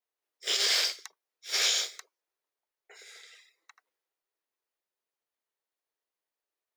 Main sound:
sniff